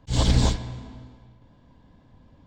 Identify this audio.
roboth breath
robot sound
sound recorded and processed with vst